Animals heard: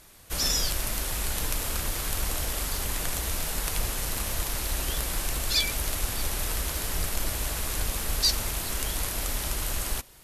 Hawaii Amakihi, Hawaiian Hawk, House Finch